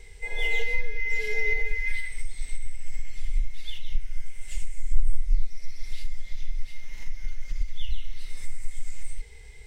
Tropical Dawn HowlerMonkey background
Taken just after dawn in Costa Rica. Found a spot near some Howler Monkeys.
ambient, America, birds, Central, Costa, environment, field-recording, insects, jungle, monkeys, Rica